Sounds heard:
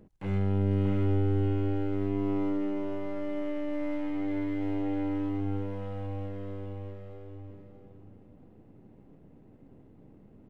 bowed string instrument, musical instrument, music